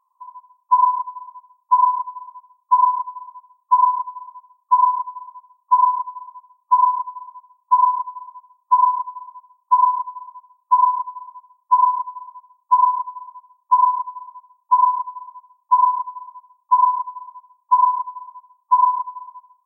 Radar, Something Detected, 20 Sec
Radar, Something Detected...
If you enjoyed the sound, please STAR, COMMENT, SPREAD THE WORD!🗣 It really helps!
sonar, sea, detected, navigation, presence, signal, activity, technology, military, scanning, radiolocation, underwater, surveillance, war, radar